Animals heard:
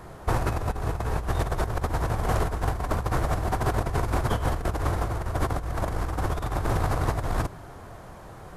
Tufted Titmouse, unidentified bird